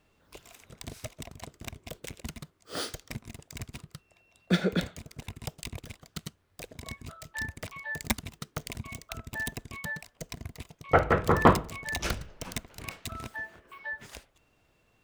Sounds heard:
door open close, keyboard typing, phone ringing